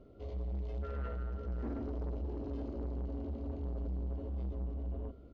3am in a deserted spaceport
Sci-Fi industrial atmos.
It's 3:00 a.m. and you're stuck, alone, red-eyed and waiting for a shuttle to get you off this miserable, wet backwater world. The spaceport is deserted except for the cleaning mechs and a corroded welding repair bot. You wish you were anywhere else but here.
Filtered, flanged, reverberated noises. All synthesized within FLStudio 11.04. The electrical spark sounds were output from Shlejonkin Alexander's (Syncersoft) Ambient Electrical Noise Lite VST.
Ambient, Atmosphere, Drone, Fururistic, Industrial